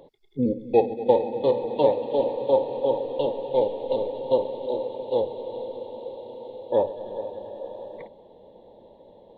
My best evil laugh yet!! like the Count!
evil, laugh